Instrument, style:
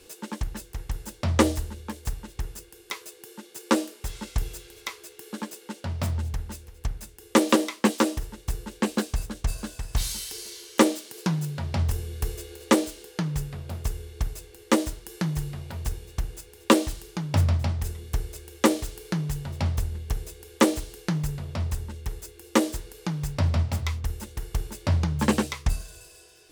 drum kit, afrocuban